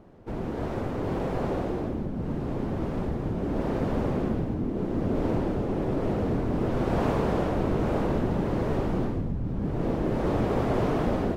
This is some wind.I processed this using the latest version of audacity at the time of uploading.This might remind you of a minor hurricane, and is what it has been intended to be used for.
massive, processed, storm